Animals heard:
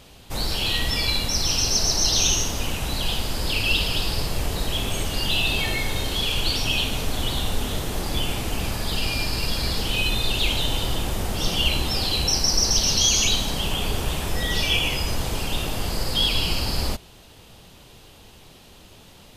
Black-throated Blue Warbler, Hermit Thrush, Pine Warbler, Red-eyed Vireo, Wood Thrush